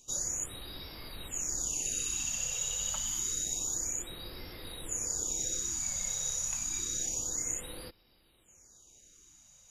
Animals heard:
Amazonian Barred-Woodcreeper, Hauxwell's Thrush, Striped Woodcreeper